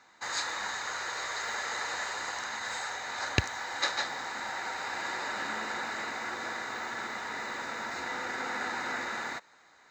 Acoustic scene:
bus